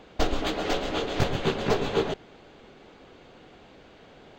convoluted bare bone loop 60 bpm 022
This is loop 11 in a series of 135 loops that belong together. They all have a deep dubspace feel in 1 bar 4/4 at 60 bpm and belong to the "Convoloops pack 02 - bare bone dubspace 60 bpm" sample pack. They all have the same name: "convoluted bare bone loop 60 bpm"
with three numbers as suffix. The first of the three numbers indicates
a group of samples with a similar sound and feel. The most rhythmic
ones are these with 1 till 4 as last number in the suffix and these
with 5 till 8 are more effects. Finally number 9 as the last number in
the suffix is the start of the delay and/or reverb
tail of the previous loop. The second number separates variations in
pitch of the initial loop before any processing is applied. Of these
variations number 5 is more granular & experimental. All loops were
created using the microtonik VSTi.
I took the bare bones preset and convoluted it with some variations of
itself. After this process I added some more convolution with another